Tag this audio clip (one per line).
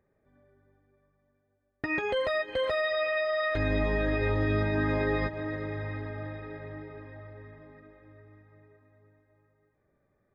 baseball
crowd
engage
football
hockey
pleaser
socker
sports
teaser